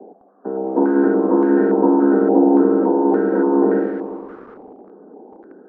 Scary Piano
Closer, Scary, Haunted, Horror, piano, Old, Creepy, Getting